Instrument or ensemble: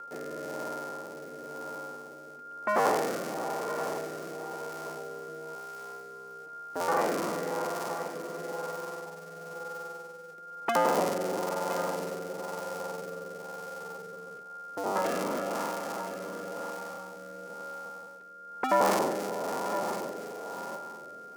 electric guitar